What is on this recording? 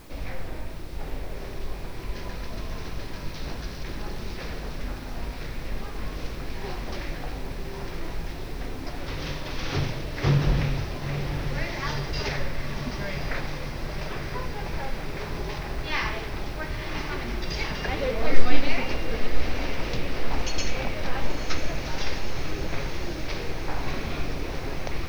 Binaural stereo recording of standing in line at the subway station. Small crowd noise.
chatting, crowd, field-recording, small